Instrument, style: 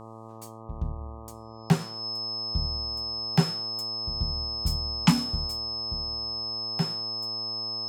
drum kit, hiphop